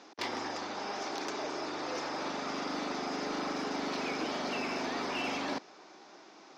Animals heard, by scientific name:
Neotibicen pruinosus